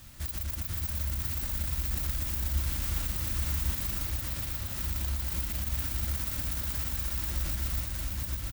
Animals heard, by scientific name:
Vichetia oblongicollis